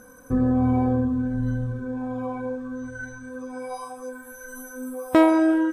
relaxation music #39
Relaxation Music for multiple purposes created by using a synthesizer and recorded with Magix studio.
meditation, relaxation, meditative, relaxing